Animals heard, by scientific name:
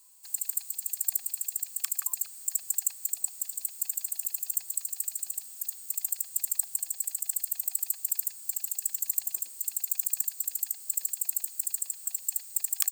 Decticus albifrons